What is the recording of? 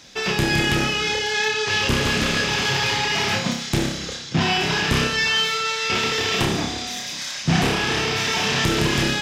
Improvisation with electric guitar and electronics based on the rondeña flamenca
electric, electronics, flamenco, guitar